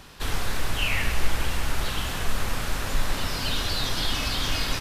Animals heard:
Ovenbird, Red-eyed Vireo, Veery